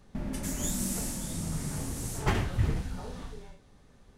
S-bahn train door opening. Recorded Sept 3 2018 in Berlin, DE with Zoom H4N.
open, berlin, platform, opening, bahn, german, Door, station, Train